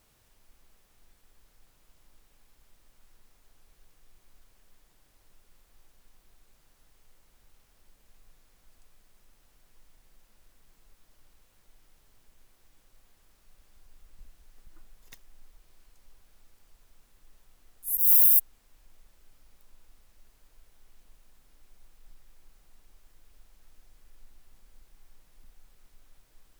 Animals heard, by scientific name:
Eupholidoptera forcipata